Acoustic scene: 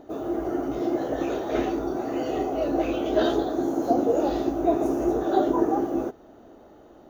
park